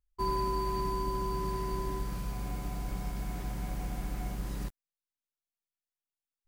Heatsink Large - 08 - Audio - Audio 08
Various samples of a large and small heatsink being hit. Some computer noise and appended silences (due to a batch export).